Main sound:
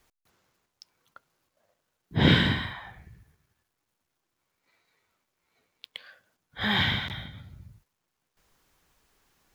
sigh